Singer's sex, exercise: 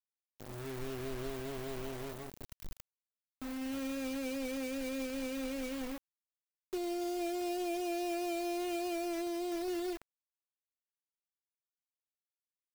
male, long tones